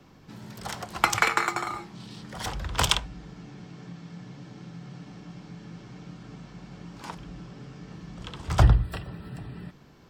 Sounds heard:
coffee machine, window open close